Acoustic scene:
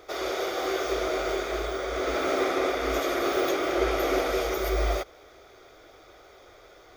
bus